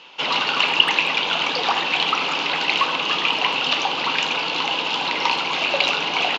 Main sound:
pump